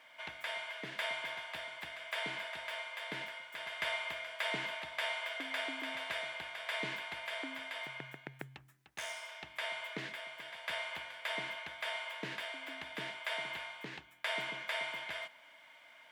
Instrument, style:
drum kit, afrocuban